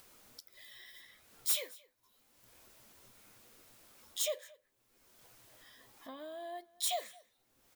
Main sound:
sneeze